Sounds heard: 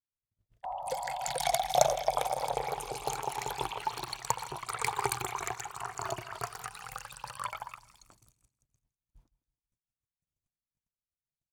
fill (with liquid), trickle and dribble, liquid, pour